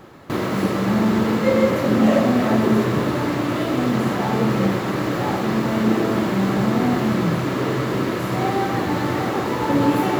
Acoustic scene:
crowded indoor